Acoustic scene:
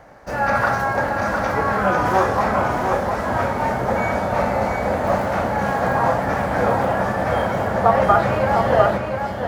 crowded indoor